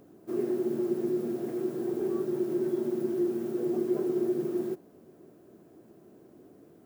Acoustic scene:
subway